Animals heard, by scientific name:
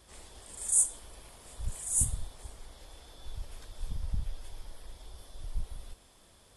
Aleeta curvicosta